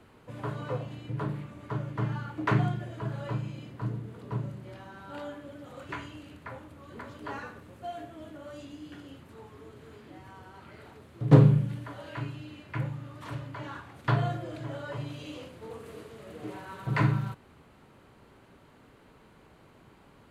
As I walk around the streets of Gwangju, I pass by a small house. inside there are some women singing and hitting the drum. Some ancient Song.
Field-recording, singing, voice, city, korea, shamane, street